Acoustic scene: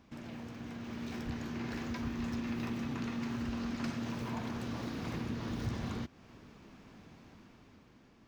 residential area